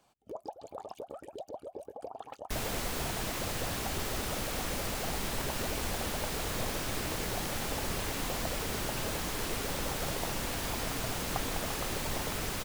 Blowing through a straw into a bottle of water.